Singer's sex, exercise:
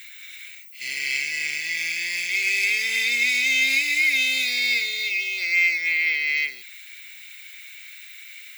male, scales